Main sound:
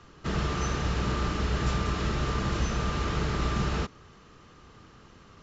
valve